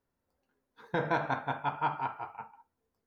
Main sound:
laughter